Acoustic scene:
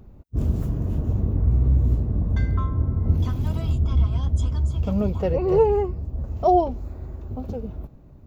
car